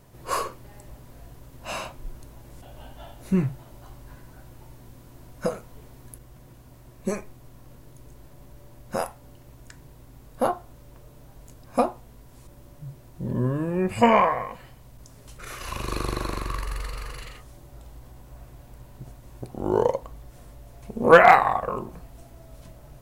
Sonidos de quejidos, cansancio, esfuerzo y demas
various sounds made after running or lifting something heavy o feeling releived
breath-out, panth, tired